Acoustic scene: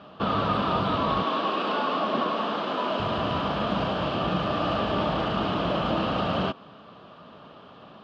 street